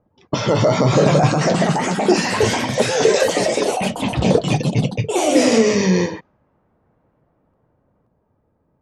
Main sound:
laughter